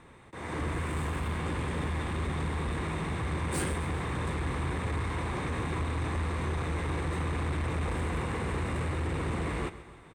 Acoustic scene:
subway